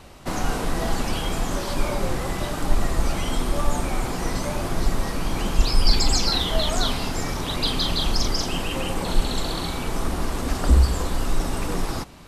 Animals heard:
House Wren